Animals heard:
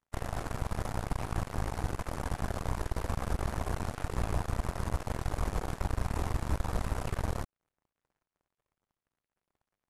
Gray Catbird